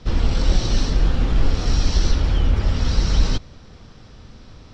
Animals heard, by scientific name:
Neotibicen robinsonianus